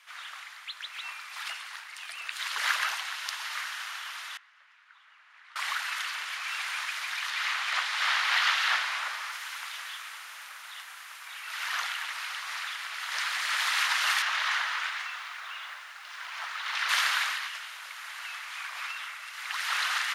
Atlantic Ocean, Ocean Waves Ambience sound
Atlantic ocean surf recorded on the beach right at the water's edge during an evening in September 2009. Some birds (plovers?) can be heard towards the end of the recording.